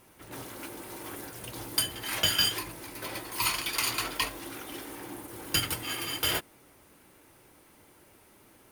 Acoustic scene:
kitchen